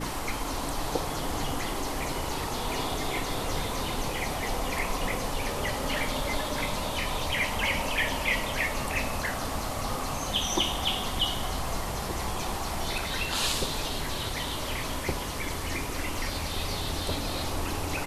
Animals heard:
Yellow-whiskered Greenbul